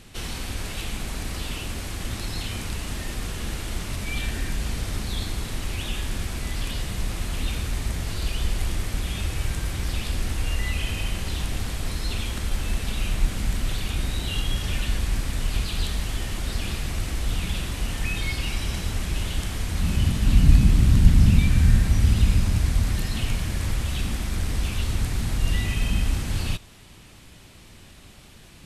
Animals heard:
Red-eyed Vireo, Wood Thrush